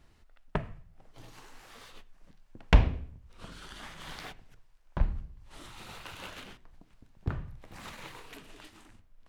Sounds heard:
walk and footsteps